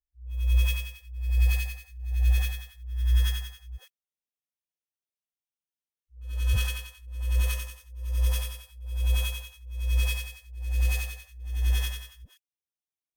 Levitating FX
Made on FM8 with some volume envelopes!! Directly synthesized, not layered.
FX, Imaging, Machine, Sci-Fi